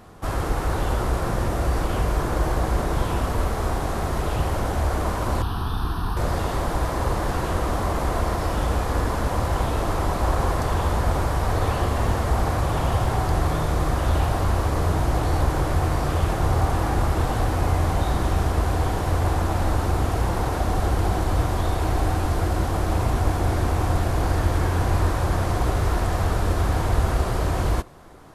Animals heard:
Red-eyed Vireo